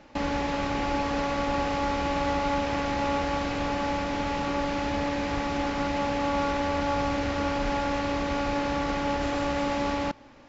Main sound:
fan